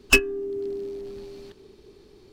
Kalimba note9
A single note from a thumb piano with a large wooden resonator.
kalimba, thumb-piano